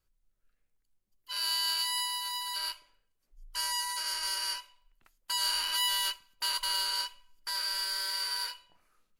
I recorded the sound of the oboe reed I made by myself in my house , in Rome , on September 12 . I recorded with a Tascam DR - 05 .
instrument, oboe, orchestra, reed, woodwind